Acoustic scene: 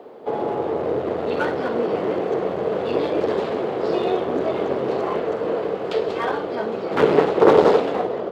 bus